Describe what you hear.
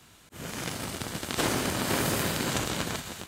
Fire Fuse Ignite Flame Mid
burning, Ignite, burn, sizzle, Flame, Fuse, fire, sizzling, frying